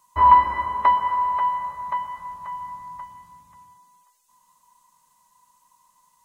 One high pitched tone, part of Piano moods pack.
delay, piano